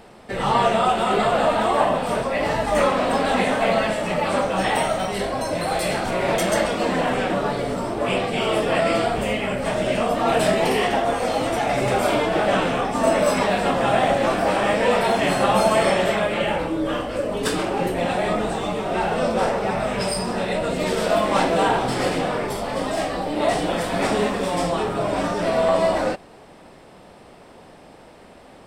I recorded this sound in a tapas bar in Andalusia (Orgiva in Sierra Nevada) early afternoon. There were approx. one hundred people having a lunch break. Recorded using Marantz Professional Solid State recorder PM661 and Rode NTG-3 Microphone.
Espana, talking, crowd, Spain, Andalusia